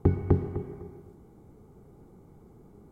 A collection of 27 samples from various sound sources. My contribution to the Omni sound installation for children at the Happy New Ears festival for New Music 2008 in Kortrijk, Belgium.